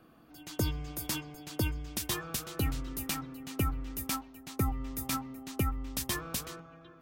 120bpm Loop
I created this sound with Fruity Loops and use it as alarm clock